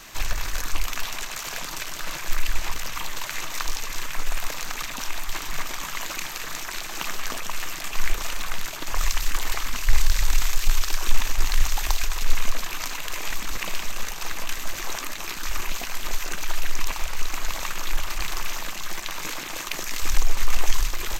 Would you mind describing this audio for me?
water stream
Water falling from a little fountain into a pond.